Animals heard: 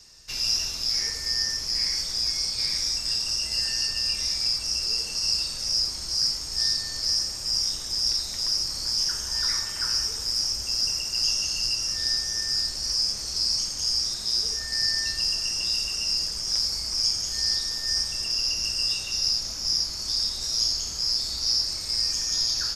Amazonian Motmot, Gray Antbird, Hauxwell's Thrush, Little Tinamou, Thrush-like Wren